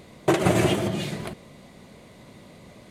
Metal Grind
A small section of audio recorded as part of a short film. It is actually a bunch of books being dragged out of a locker. the mic was situated inside the locker behind the books.
Grind, books, metallic, crush, cut, grunge, locker, slide, crunchy, squeak, drag